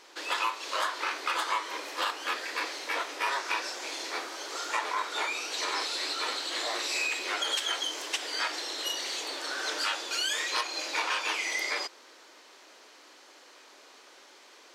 saz flamingos
A small group of flamingos calling, with grackles in the background.
aviary, exotic, flamingos, tropical, waterfowl, zoo